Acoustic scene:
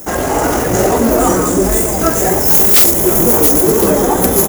crowded indoor